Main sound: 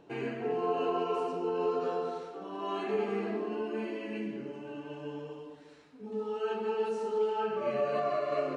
singing